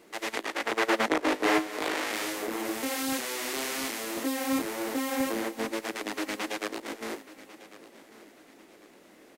Soft distortion reese. Notch filter and a fast LFO.